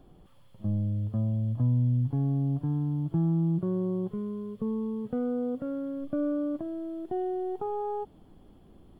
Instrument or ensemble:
electric guitar